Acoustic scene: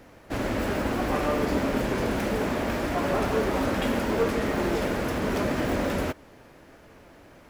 subway station